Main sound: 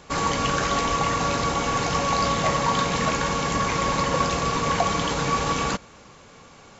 pump